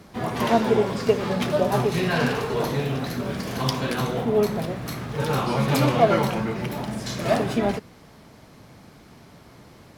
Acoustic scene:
crowded indoor